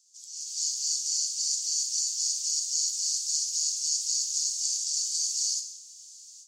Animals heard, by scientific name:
Cicada orni